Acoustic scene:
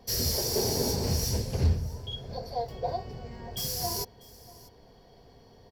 bus